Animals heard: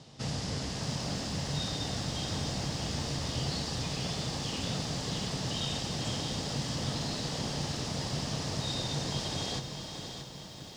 Black-capped Chickadee, Eastern Wood pewee, Scarlet Tanager